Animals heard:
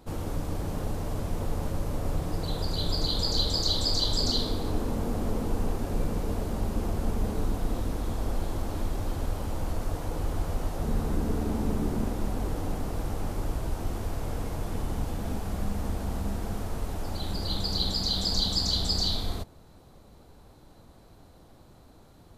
Hermit Thrush, Ovenbird